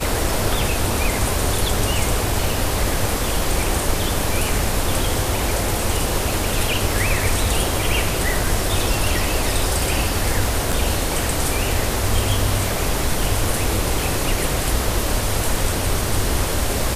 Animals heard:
Black-headed Grosbeak